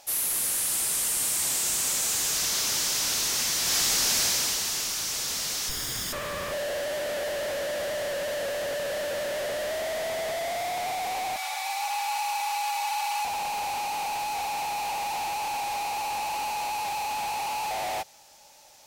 scary, creepy, unsettling synth noises. They may be very effective if matched with a rapid succession of disturbing images.